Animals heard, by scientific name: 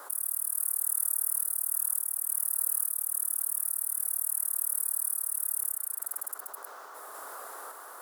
Bradyporus dasypus